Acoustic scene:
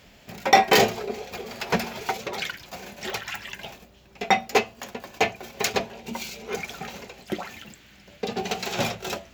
kitchen